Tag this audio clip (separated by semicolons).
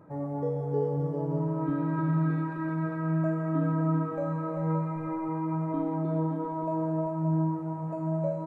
meditation; ambient; building; relaxing; meditative; trickling; relaxation; calm